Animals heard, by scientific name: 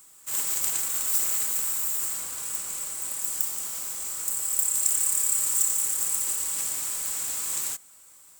Tettigonia cantans